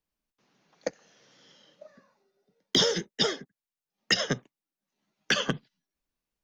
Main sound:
cough